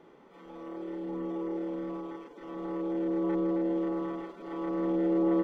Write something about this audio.
Bell tone generated in CoolEdit. Fade-in, noise reduction added.
sci-fi, fade-in, background, cinematic, processed, bell-tone, effect, bell, fade, synth, pad, spacey